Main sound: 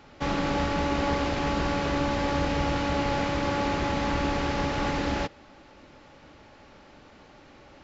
fan